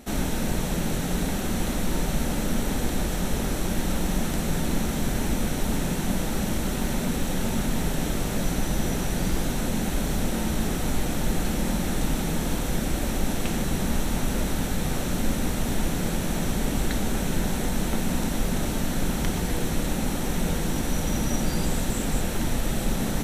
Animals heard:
Black-throated Green Warbler